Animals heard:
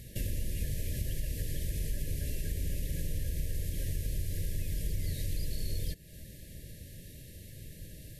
Eurasian Skylark